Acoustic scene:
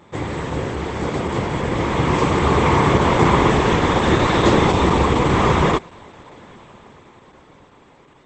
subway